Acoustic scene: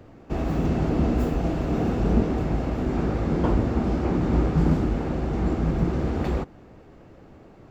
subway